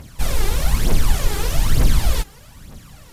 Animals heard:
Ovenbird